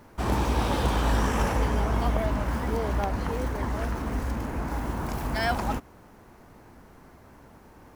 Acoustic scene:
street